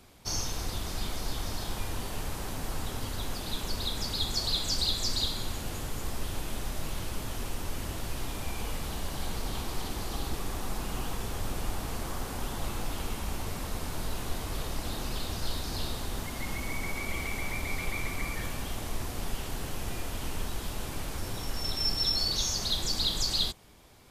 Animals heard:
Black-throated Green Warbler, Ovenbird, Pileated Woodpecker